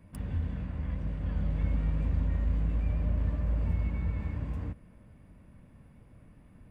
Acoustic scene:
bus